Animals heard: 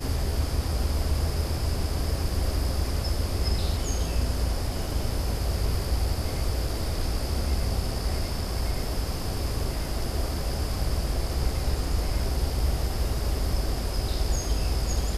Song Sparrow